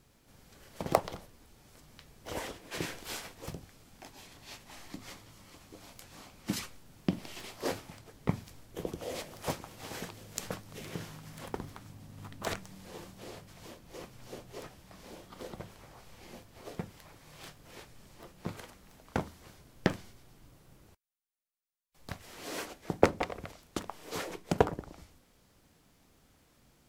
concrete 13d sportshoes onoff
Putting sport shoes on/off on concrete. Recorded with a ZOOM H2 in a basement of a house, normalized with Audacity.
footstep, footsteps, step, steps